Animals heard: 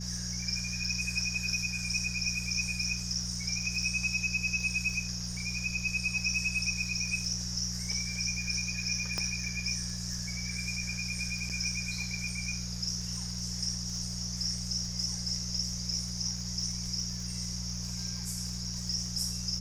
Barred Forest-Falcon, Buff-throated Woodcreeper, Gray Antbird, Hauxwell's Thrush, unidentified bird